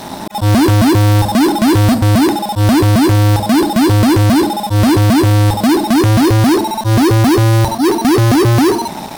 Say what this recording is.
GAMEBOY ATTACK FILL
112-bpm, 8-bit, arcade, bit, coco-jammmin, digital, EDM, electronic, fill, gameboy, lazer, lo-fi, moombahton, retro, synth, vintage